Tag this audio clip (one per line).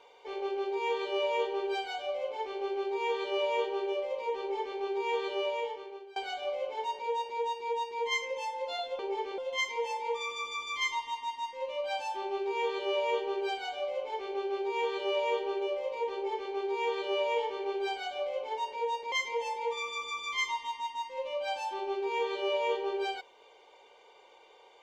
Violin
Film
Sound